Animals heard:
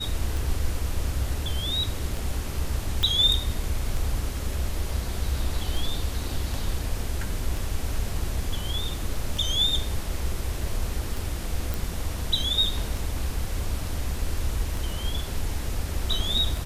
Ovenbird, Yellow-bellied Flycatcher